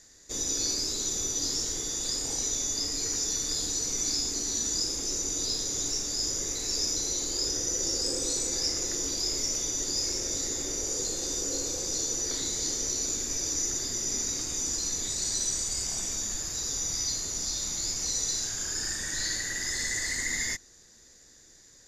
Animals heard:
Cinnamon-throated Woodcreeper